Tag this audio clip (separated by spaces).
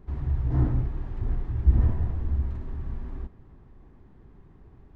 cars drop Pozna drip dripping drops traffic Poland fieldrecording rain